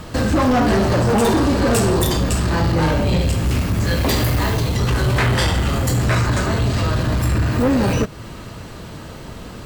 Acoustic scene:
restaurant